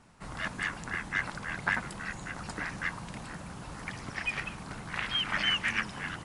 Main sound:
laughter